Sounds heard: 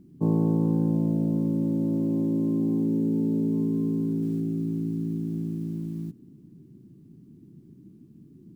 keyboard (musical), musical instrument, music